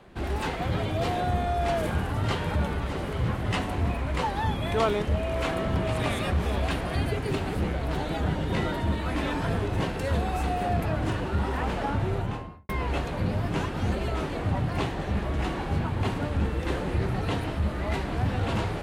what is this
besaton por la educacion 05 - batucada constante
Besatón por la educación chilena, Plaza de Armas, Santiago de Chile, 6 de Julio 2011.
Batucadas.
armas, batucada, besaton, chile, crowd, de, educacion, estudiantes, plaza, protest, protesta, santiago